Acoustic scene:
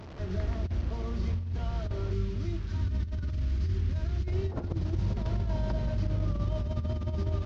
car